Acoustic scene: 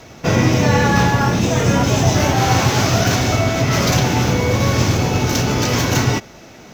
crowded indoor